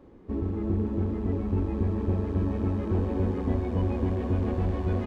tense synth build up
A tense, evolving synth build up (108 bpm). Good for an evoking an unsettling or mysterious mood.
mysterious, unsettling, synth, build-up, ominous, dark, movie, cinematic, suspense, suspenseful, tense, 108bpm, tension